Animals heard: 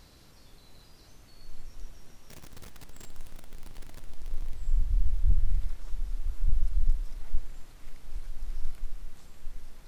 Brown Creeper, Winter Wren